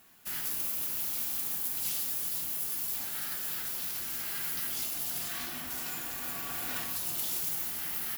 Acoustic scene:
restroom